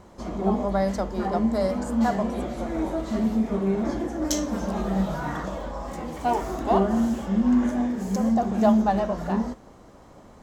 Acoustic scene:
crowded indoor